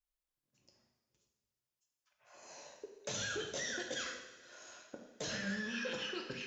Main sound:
cough